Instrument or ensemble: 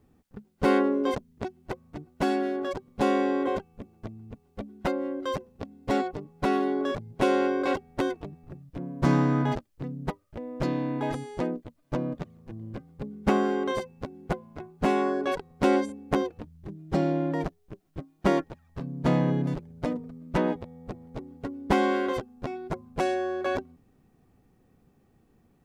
acoustic guitar